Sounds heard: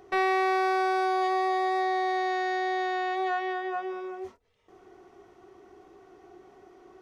wind instrument and woodwind instrument, musical instrument, music